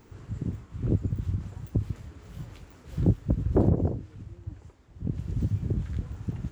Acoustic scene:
residential area